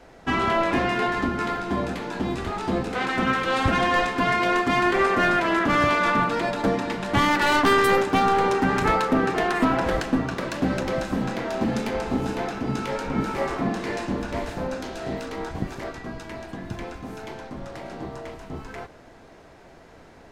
london-tunnel-by-festival-hall-south-bank
A short clip of three buskers playing a Christmas carol. Accordian, drum and, later, trumpet. In a tunnel under a bridge on the South Bank in London between Festival Hall and Tate Modern. Zoom H2, built in mikes.